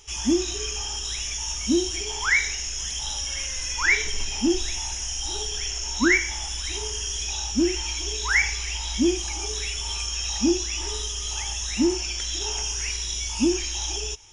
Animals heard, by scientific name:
Leptodactylus fuscus, Leptodactylus labyrinthicus